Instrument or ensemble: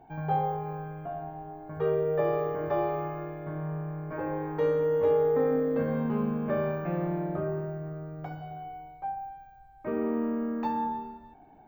solo piano